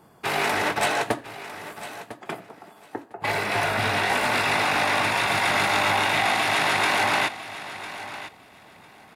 making juice (foreground)
Sound of someone making orange juice. He uses an electric juicer. He is in the open kitchen. This sound has been recorded with a zoom recorder and it has been retouched eliminating background noise and it has been recorded right next to the machine.
fruit, orange